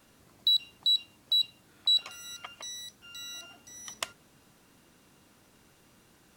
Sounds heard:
alarm